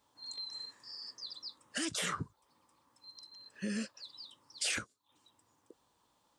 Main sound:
sneeze